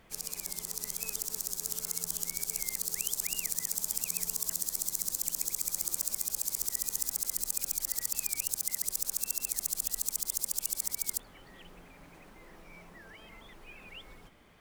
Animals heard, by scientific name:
Omocestus rufipes